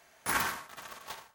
Sound design hit accent - scandium.